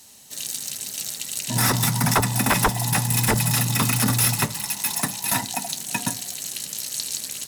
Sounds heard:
sink (filling or washing), domestic sounds and home sounds